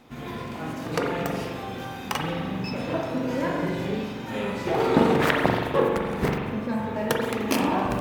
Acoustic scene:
cafe